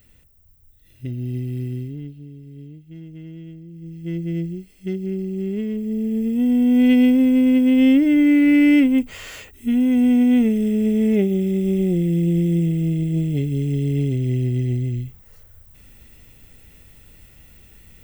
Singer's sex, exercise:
male, scales